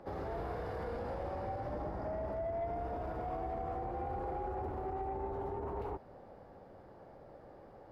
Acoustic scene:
bus